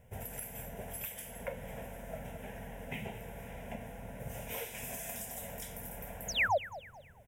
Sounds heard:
footsteps, keychain, running water